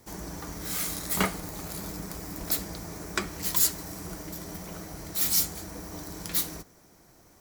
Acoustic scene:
kitchen